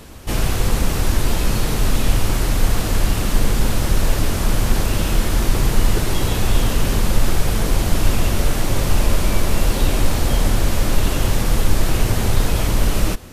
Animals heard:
Hermit Thrush, Red-eyed Vireo